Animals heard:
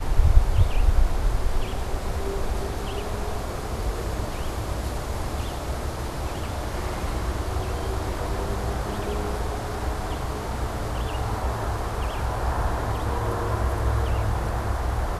Red-eyed Vireo